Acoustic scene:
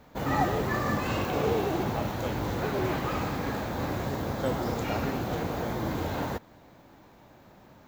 park